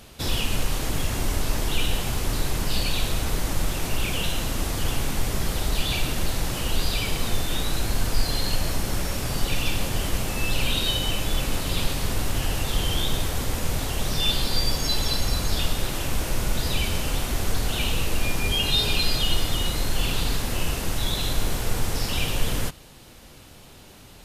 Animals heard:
Black-throated Green Warbler, Eastern Wood pewee, Hermit Thrush, Red-eyed Vireo